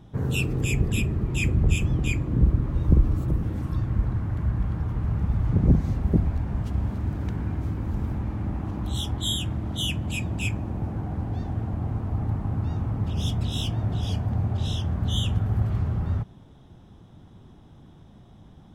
sound-aggressive bird calls at beach
Beach in Florida
beach, birds, aggressive, waves, field-recording